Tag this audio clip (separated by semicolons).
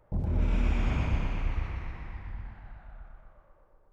animal; cat